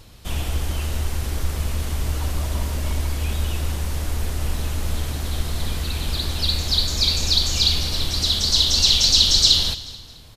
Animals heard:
American Robin, Ovenbird